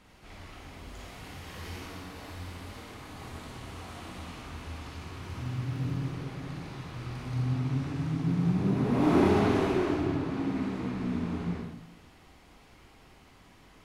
Berlin Street short car motor atmo
Car and motor.
Berlin, atmo, car, field-recording, motor, street